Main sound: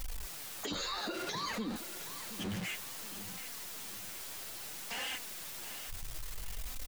cough